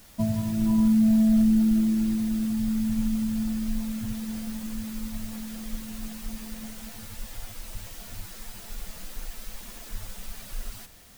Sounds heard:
guitar, plucked string instrument, musical instrument, music